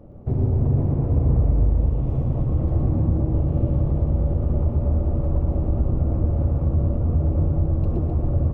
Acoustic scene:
bus